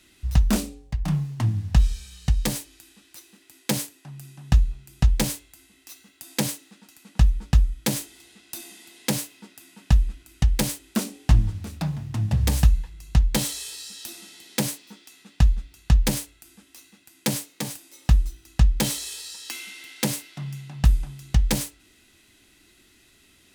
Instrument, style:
drum kit, rock